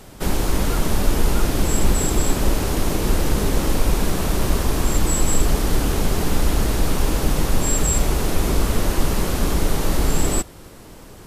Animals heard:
Golden-crowned Kinglet